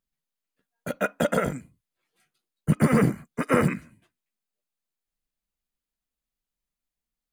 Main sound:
throat clearing